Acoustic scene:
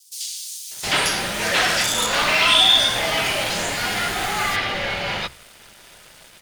crowded indoor